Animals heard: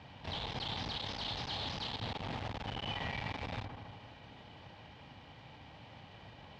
Ovenbird, Wood Thrush